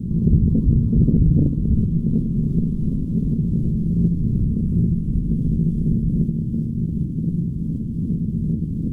open a can of coke and dropping it onto a glass.
campus-upf, coke